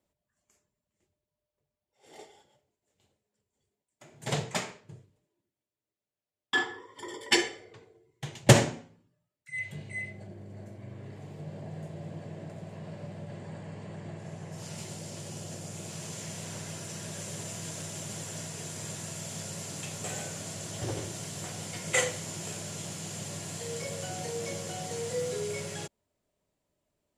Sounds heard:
cutlery dishes, microwave, phone ringing, running water